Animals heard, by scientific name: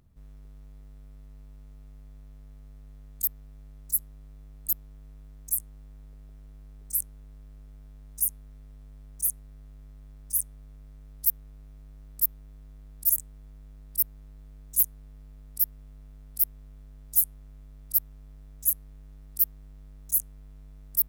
Eupholidoptera uvarovi